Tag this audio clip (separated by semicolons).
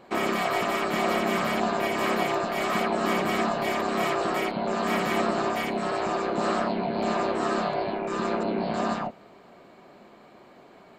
Sound; Ambient; Sci-Fi; Background; game; Dub; track; project; Strange; Dubstep; Electronic; cartoon; Weird; video; Alien; Funny; Effect; Machine; Audio; Spooky; Noise